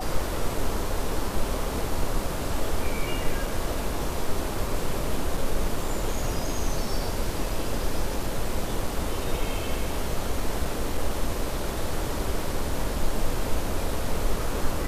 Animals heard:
Brown Creeper, Wood Thrush